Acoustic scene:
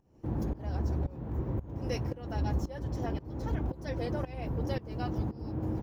car